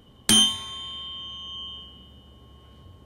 Twenty-first recording of sword in large enclosed space slicing through body or against another metal weapon.